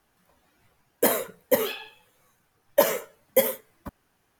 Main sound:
cough